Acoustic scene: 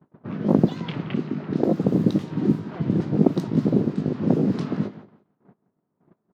residential area